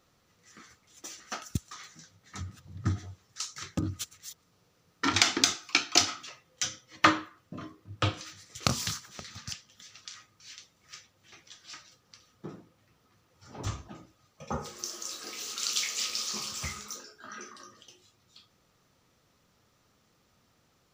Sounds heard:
running water